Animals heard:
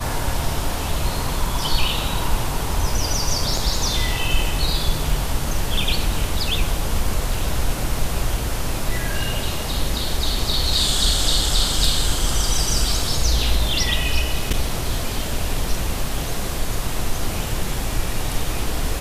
Chestnut-sided Warbler, Eastern Wood pewee, Ovenbird, Red Squirrel, Red-eyed Vireo, Wood Thrush